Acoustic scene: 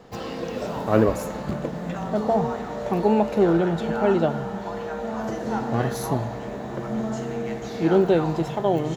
cafe